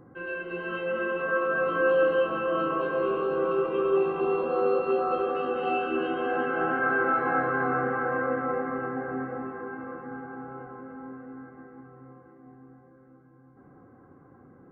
Dreamy Jazz Fantasy Ambient
SFX conversion Edited: Adobe + FXs + Mastered
ambiance, ambience, ambient, atmo, atmos, atmosphere, atmospheric, background, background-sound, Dreamscape, Dreamy, Elementary, Fantasy, Jazz, Light, Love, Reverb, Sound, Sound-design, soundscape